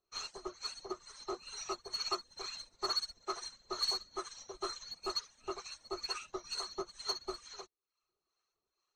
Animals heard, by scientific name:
Boana albomarginata, Boana faber, Scinax alter